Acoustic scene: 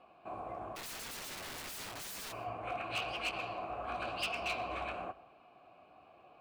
park